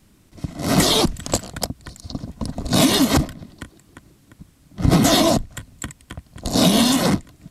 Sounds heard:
zipper (clothing), domestic sounds and home sounds